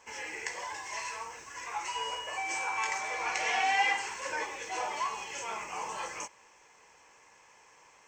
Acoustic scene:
crowded indoor